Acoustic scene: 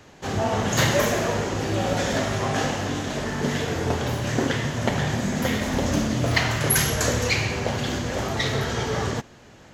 subway station